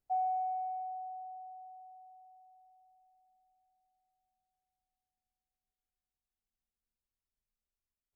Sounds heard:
mallet percussion, percussion, musical instrument, music